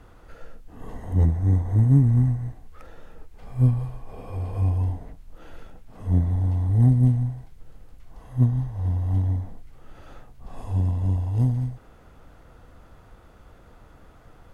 Creepy singing
A creepy person singing.